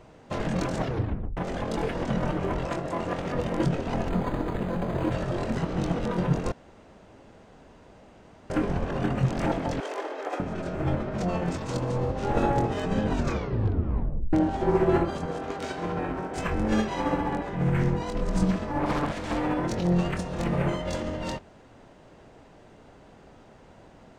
AlienTalk Akaized 150%
150, akaized, alien, crazy, factor, fat, granular, mars, neptune, noise, outter, random, space, synthesis, talk, time, white